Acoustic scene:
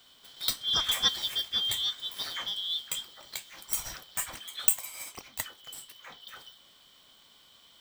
restaurant